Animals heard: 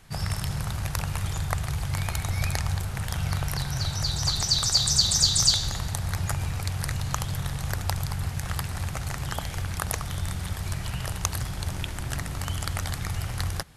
Gray Catbird, Ovenbird, Tufted Titmouse